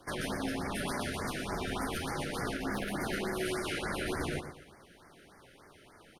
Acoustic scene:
crowded indoor